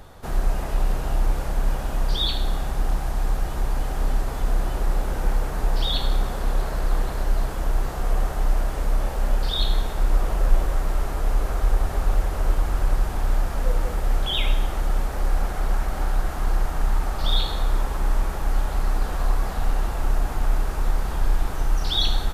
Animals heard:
Blue-headed Vireo, Common Yellowthroat